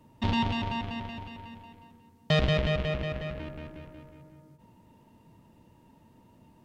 Roland SH-101 through Roland Spring Reverb